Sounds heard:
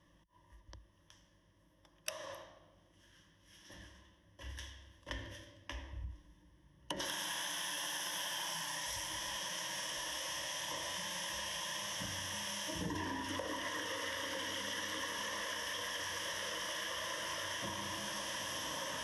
footsteps, light switch, running water, toilet flushing